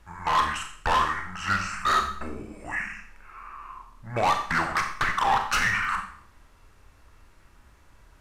not much meat
2of2
made in Audacity with just a change of pitch
demon, devil, dog, food, humour, satanic, video-game